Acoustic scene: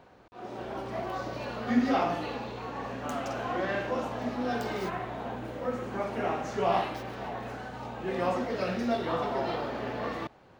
crowded indoor